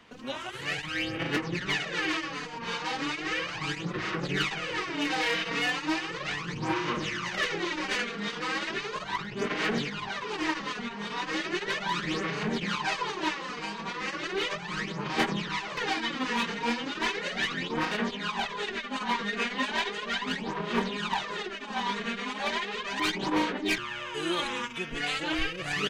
Entertainment onboard space cruiser 'Enterprice'. A klingon plays the mouth harmonica called grfffpf on klingon.
aliens, harmonica, mouth, sci-fi, space, starship